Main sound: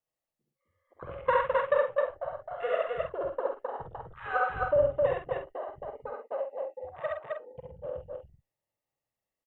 laughter